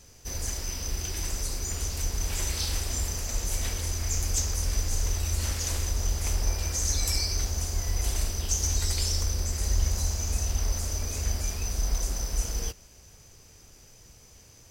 Forest. Quiet steps, birds and crickets // Metsä. Hiljaisia askelten ääniä, lintuja ja sirkkoja.
Paikka/place: Intia / India
Aika/date: 1982